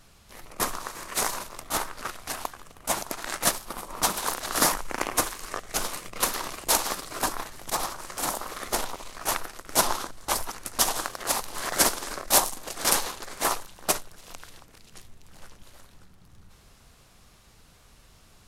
sfx turnschuhe auf kieselsteinen 01
Walking on pebbles with sport shoes
pebbles, walking, steps, running